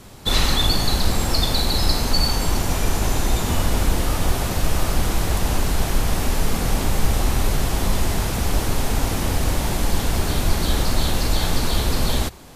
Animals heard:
Ovenbird, Winter Wren